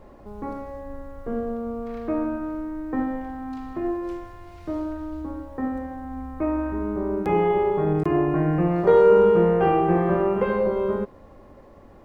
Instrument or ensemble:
solo piano